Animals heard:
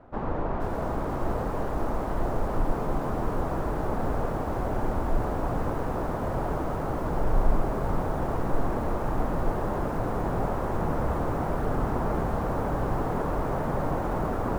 Golden-crowned Kinglet